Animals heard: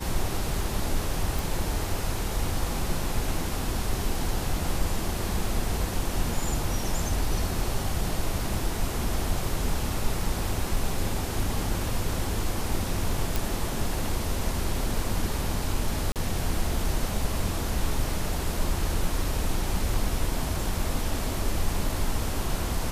Black-throated Green Warbler, Brown Creeper